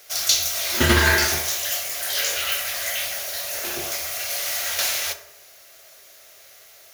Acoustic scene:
restroom